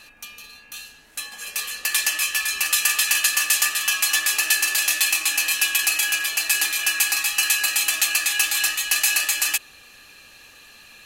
SchoolBell Regenboog Sint-Jans-Molenbeek Belgium
Sound of the school bell form 'De Regenboog' school in Sint-Jans-Molenbeek, Brussels, Belgium.
Belgium, Sint-Jans-Molenbeek, School-Bell